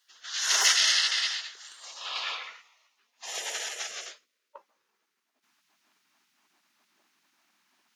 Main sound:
sniff